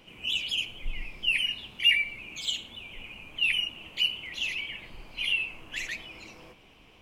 Sounds of birds being busy in the morning.